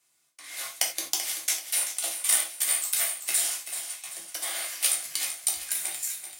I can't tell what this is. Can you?
Cracker Foley 3 Close
Graham cracker foley recorded with a pair of mics in XY stereo arrangement (close), and small diaphragm condenser mic (far) running parallel. Processed in REAPER with ambient noise reduction, compression, and EQ. Each file mixed according to the title ("far" or "close" dominant).
cookie, cookies, cracker, crackers, crumble, crumbles, crumbling, design, dry-bread, dust, dusting, effects, foley, food, foods, footstep, gamesound, gingerbread, graham, pop, sfx, sound, sound-design, sounddesign, step, steps